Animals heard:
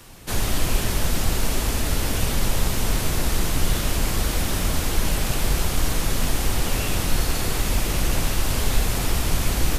Black-throated Green Warbler